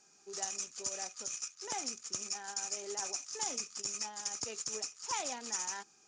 Lesli canción04
Canción de la cultura ancestral mexicana. Song of the ancient Mexican culture. Record with an Hjuawei Cell Phone.
flok, cancion, aztek, sing, mexica, canto, azteca, song